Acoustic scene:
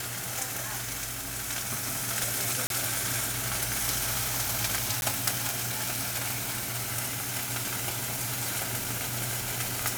kitchen